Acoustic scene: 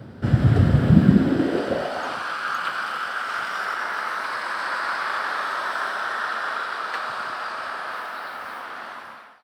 residential area